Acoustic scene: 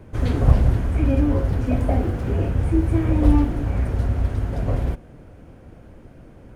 subway